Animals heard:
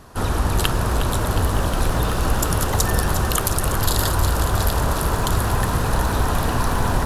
Blue Jay, Northern Cardinal